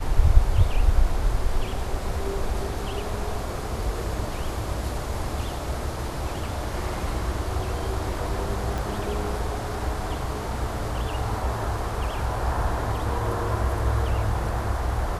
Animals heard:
Red-eyed Vireo